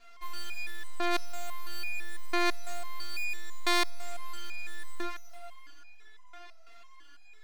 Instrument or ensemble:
trumpet in c